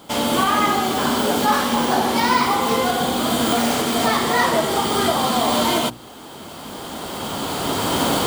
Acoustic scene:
cafe